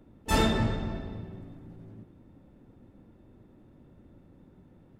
orchestra hit 2
Famous orchestra hit.
Play the sample in different keys and you hear what I mean.
80ies, classic, cmi, eighties, fairlight, hit, music, stab